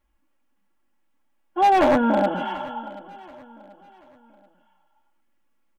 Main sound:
sigh